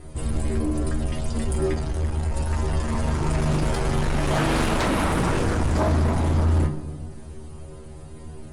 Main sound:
motorcycle